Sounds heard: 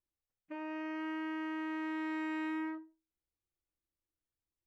wind instrument and woodwind instrument, musical instrument, music